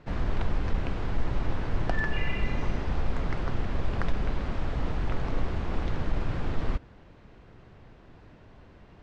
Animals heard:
Wood Thrush